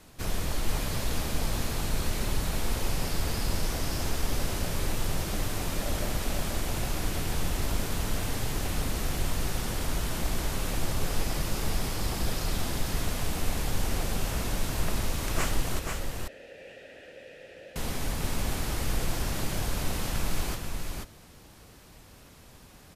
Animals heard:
Black-throated Blue Warbler, Pine Warbler